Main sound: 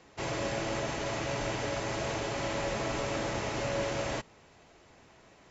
fan